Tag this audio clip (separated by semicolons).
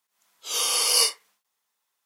air; breath; noise; shock; shocked; suspense; tension; wind